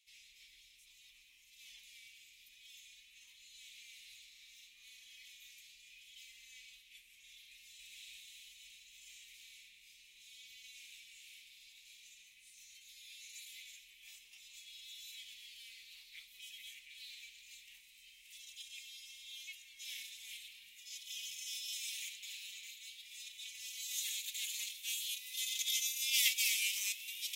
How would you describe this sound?
Soundwalk - Nyhavn, Copenhagen (Denmark)
Binaural Soundwalk in Nyhavn, Copenhagen.
I've recorded some video as well.
Copenhagen, Denmark, Nyhavn, Soundwalk